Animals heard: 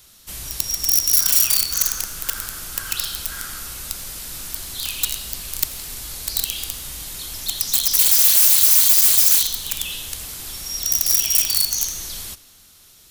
American Crow, Black-throated Green Warbler, Ovenbird, Red-eyed Vireo